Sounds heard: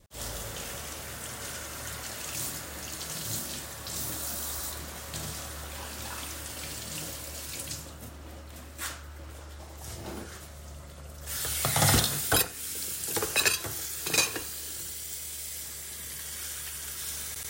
cutlery dishes, running water, wardrobe drawer open close